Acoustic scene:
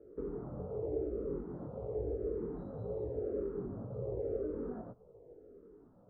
subway station